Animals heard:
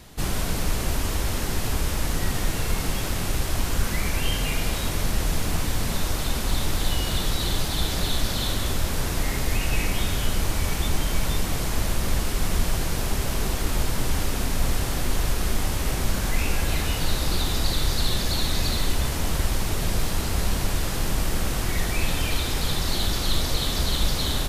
Hermit Thrush, Ovenbird, Swainson's Thrush